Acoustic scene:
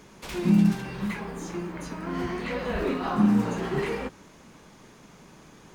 cafe